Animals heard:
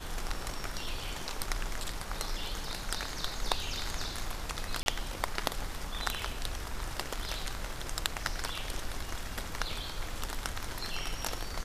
Black-throated Green Warbler, Ovenbird, Red-eyed Vireo